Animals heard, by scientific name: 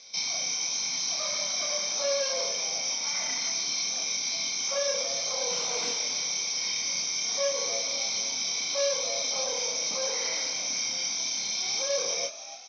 Boana albopunctata, Physalaemus cuvieri